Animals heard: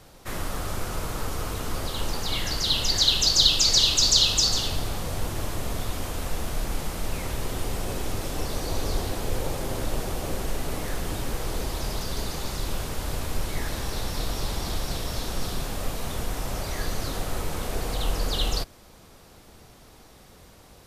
Chestnut-sided Warbler, Ovenbird, Veery